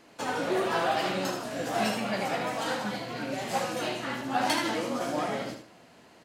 Thailand crowd int medium active young people Belgian tourists eating at roadside restaurant heavy walla, cutlery, and steps movement closer perspective +nearby passing traffic near end
field-recording, roadside, walla, restaurant